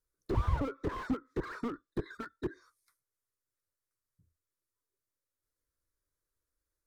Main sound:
cough